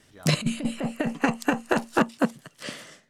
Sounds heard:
giggle, laughter, human voice